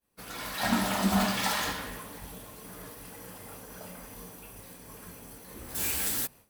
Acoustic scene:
restroom